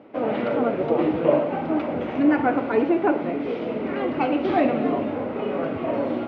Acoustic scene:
restaurant